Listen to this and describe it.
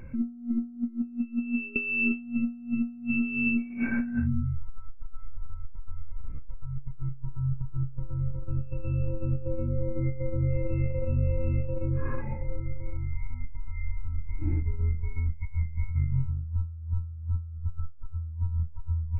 Eerie Synth Soundscape 2
alien, barren, eerie, electronic, experimental, glass, processed, sci-fi, Soundscape, synth, synthetic